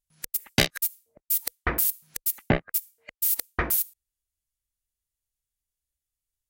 ReversePercGroove 125bpm02 LoopCache AbstractPercussion
Abstract Percussion Loop made from field recorded found sounds
Abstract, Loop, Percussion